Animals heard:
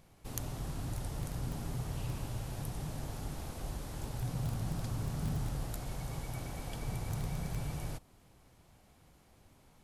Pileated Woodpecker